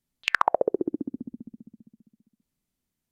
Short modulated oscillations, yet another variation. A computer processing unknown operations. Shut down.Created with a simple Nord Modular patch.
modular, sound-design, effect, robot, synthesis, synth, fm, beep, nord, bleep, modulation, digital, blip